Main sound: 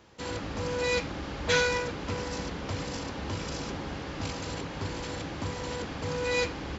slide rail